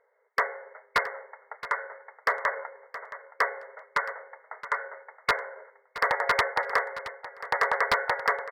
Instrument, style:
drum kit, funk